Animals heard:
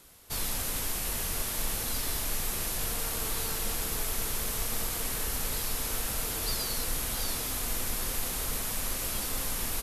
Hawaii Amakihi